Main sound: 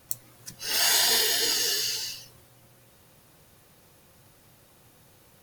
sniff